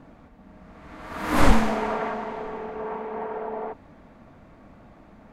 Aston fly by
Aston Martin DB9 recorded on a track, with a pair of AKG C414s, into M-Audio USB soundcard onto Cooledit.
Mics were set on omni, spaced approx 2M apart back to back, no high-pass or pads.
Note: possibly due to the distance between mics, this sample doesn't sound as good on headphones. If played with a stereo speaker set-up with sufficient sub then the stereo "pressure wave" from the car passing at high speed can be hair-raising, although this is obviously less likely with a mono sub.
This sample is un-compressed with no high pass filters, be careful with extreme levels, although the playing of this sample through large stereo P.A. systems is thoroughly recommended.
martin, fly-by, field-recording, aston, pass-by, db9